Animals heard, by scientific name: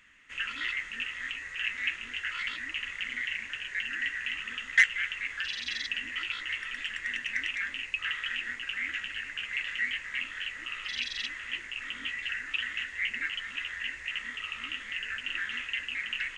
Boana bischoffi, Leptodactylus latrans, Scinax perereca, Sphaenorhynchus surdus